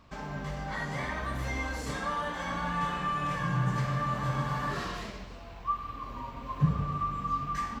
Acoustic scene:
cafe